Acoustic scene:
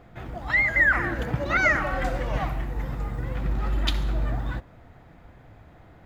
park